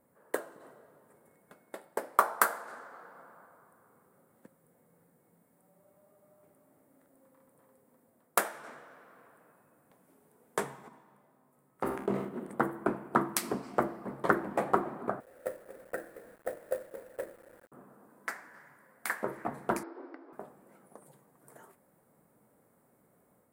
echo ljubljana castle
Me and my friends trying the echo in one of the rooms of the Ljubljana Castle in Ljubljana. September 2012.
castle, ljubljana, echo, field-recording, clapping